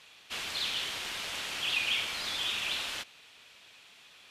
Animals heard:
Blue-headed Vireo, Red-eyed Vireo